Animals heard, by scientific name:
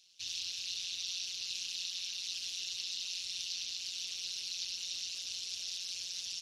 Thopha saccata